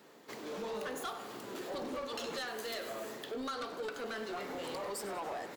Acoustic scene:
restaurant